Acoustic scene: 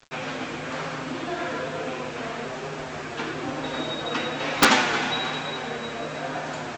subway station